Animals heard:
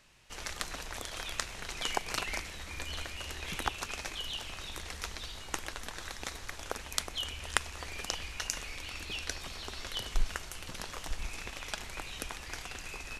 Hawaii Amakihi, Red-billed Leiothrix